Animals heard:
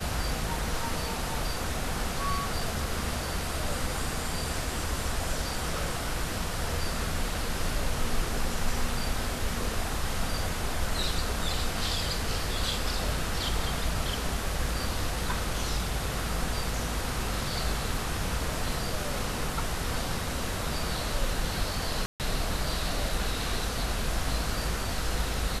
Boat-billed Flycatcher